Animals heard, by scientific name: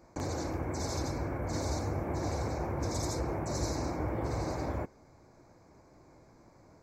Gymnotympana varicolor